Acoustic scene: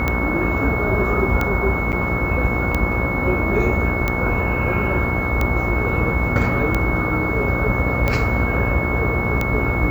residential area